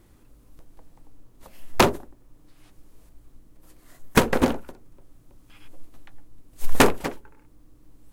foley Cardboard Box Drop
Dropping cardboard box, different intensity.